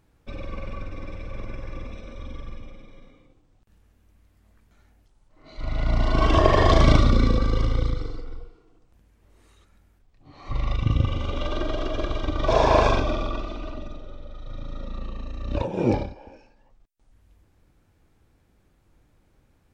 Four monster growls. Made with Audacity and my own voice, lowered two octaves, slowed 50%.